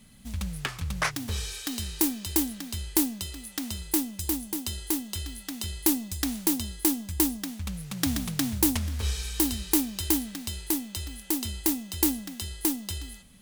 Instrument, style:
drum kit, afrocuban